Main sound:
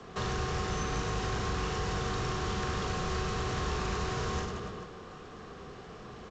pump